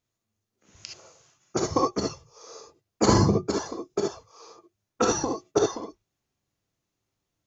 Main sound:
cough